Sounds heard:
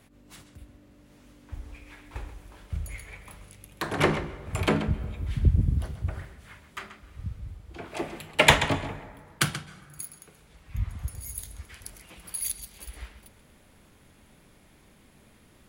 door open close, footsteps, keychain, light switch